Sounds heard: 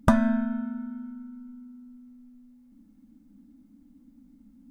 dishes and pots and pans, domestic sounds and home sounds